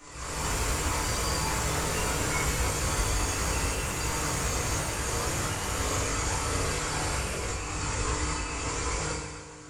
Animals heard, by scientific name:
Sphaenorhynchus surdus